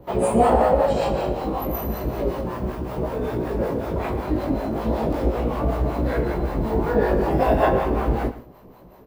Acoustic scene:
subway station